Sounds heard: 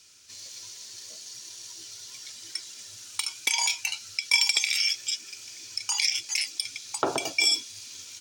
cutlery dishes, running water